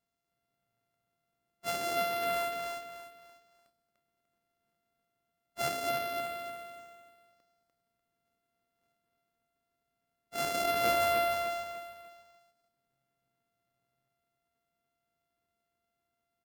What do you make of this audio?
hot breath from mouth
air, blow, hot